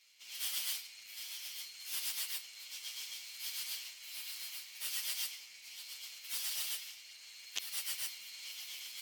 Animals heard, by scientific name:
Pterophylla camellifolia